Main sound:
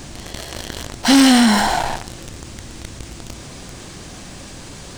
sigh